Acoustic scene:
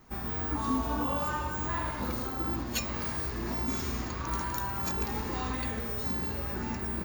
restaurant